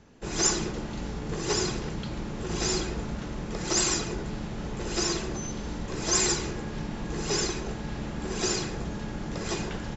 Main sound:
slide rail